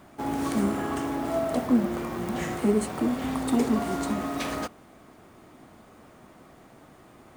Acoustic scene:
crowded indoor